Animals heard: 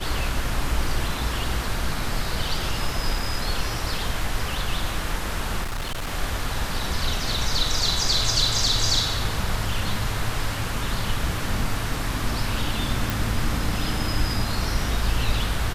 Black-throated Green Warbler, Ovenbird, Red-eyed Vireo